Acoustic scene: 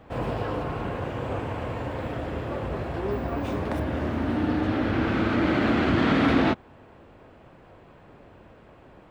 street